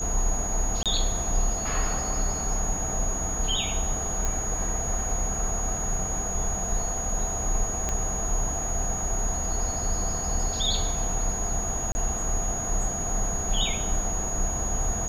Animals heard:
Blue-headed Vireo, Common Yellowthroat, Hermit Thrush, Purple Finch, Yellow-rumped Warbler